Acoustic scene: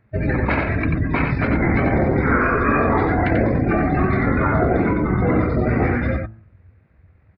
crowded indoor